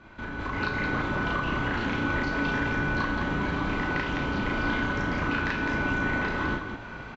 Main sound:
pump